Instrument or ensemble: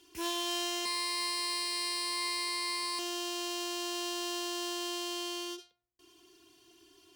harmonica-hohner-special